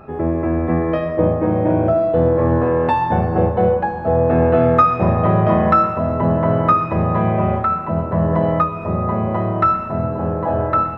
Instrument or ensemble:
solo piano